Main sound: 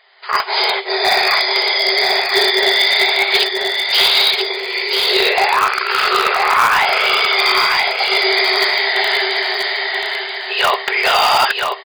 laughter